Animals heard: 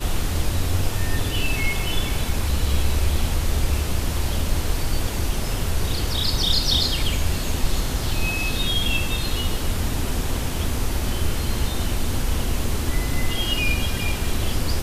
Black-and-white Warbler, Hermit Thrush, Mourning Warbler